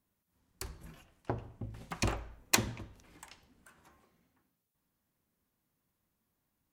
Puerta cierra
cerrar, entrar, Puerta